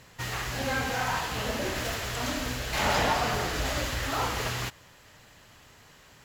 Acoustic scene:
restaurant